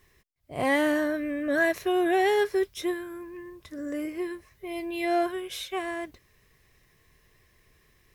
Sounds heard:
female singing, human voice, singing